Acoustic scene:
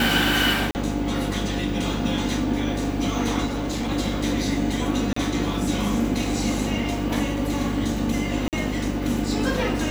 cafe